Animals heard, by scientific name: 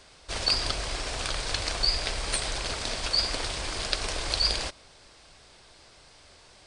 Adenomera marmorata